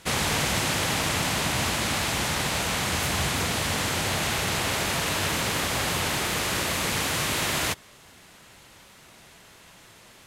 Rain And Thunder In The Forest
Recorded during a heavy thunderstorm near Hamburg